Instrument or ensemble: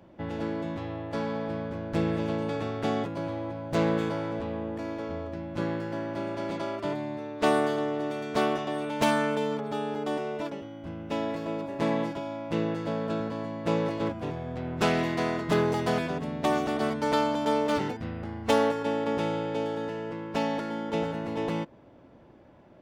acoustic guitar